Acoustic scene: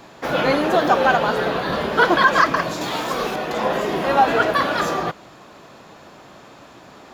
restaurant